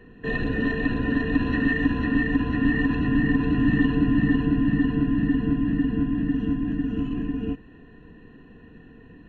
stone-sample (see the stone_on_stone sample pack) played through a FOF-synthesis patch in Max/MSp, using IRCAM vowel-resonator parameters, thus making the stone 'sing'